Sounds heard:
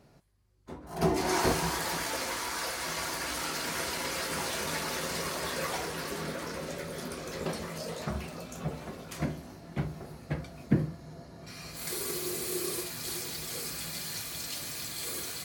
footsteps, running water, toilet flushing